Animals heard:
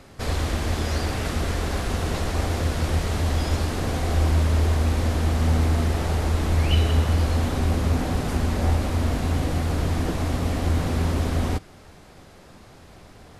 American Goldfinch, Great Crested Flycatcher